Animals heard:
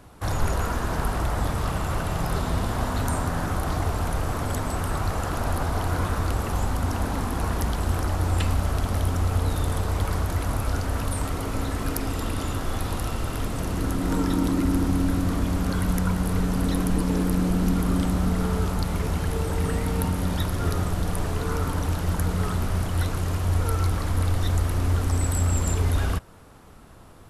American Crow, Canada Goose, Golden-crowned Kinglet